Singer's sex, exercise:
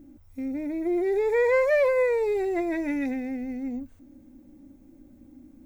male, scales